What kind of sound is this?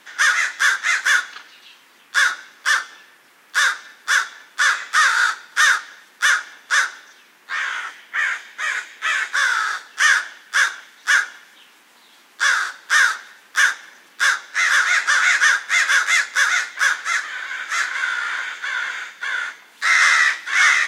These crows were going crazy in my Los Angeles neighborhood, so I had to record them.
Recorded with: Sanken CS-1e, Sound Devices 702t